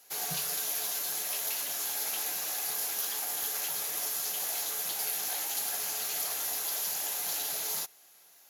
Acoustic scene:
restroom